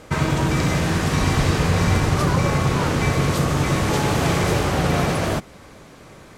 Freight Train in French Quarter New Orleans
Recorded with an H4n Zoom in the French Quarter New Orleans.
French-Quarter, Horn, New-Orleans, Train